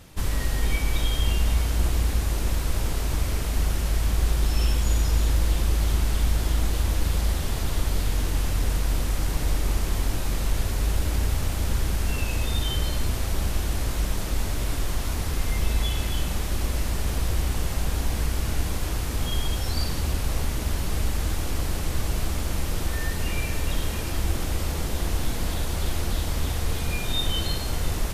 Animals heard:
Hermit Thrush, Ovenbird, Red-eyed Vireo